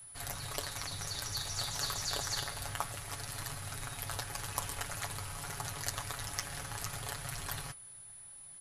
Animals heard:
Black-capped Chickadee, Ovenbird